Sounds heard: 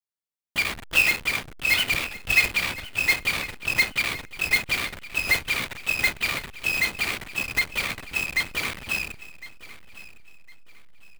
bird vocalization and bird call and bird song, bird, wild animals, animal